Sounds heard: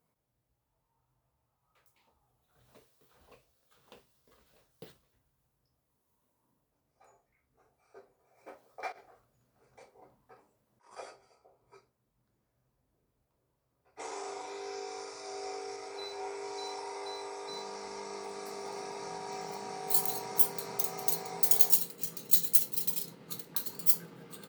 coffee machine, cutlery dishes, footsteps, microwave